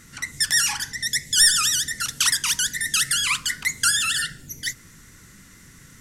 Marker on a whiteboard
marker, white-board, squeaking, office